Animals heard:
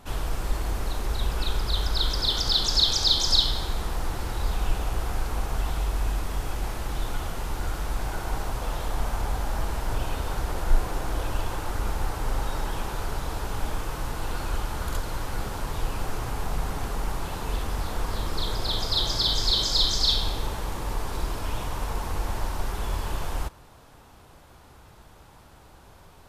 Ovenbird, Red-eyed Vireo